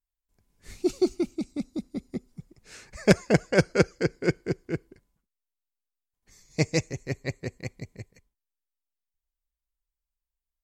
AS076768 Amusement
voice of user AS076768
amusement, diversion, entertainment, human, male, man, recreation, vocal, voice, wordless